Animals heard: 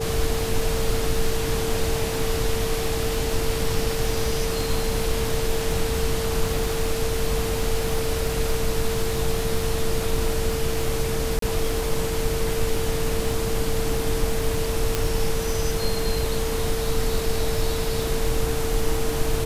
Black-throated Green Warbler, Ovenbird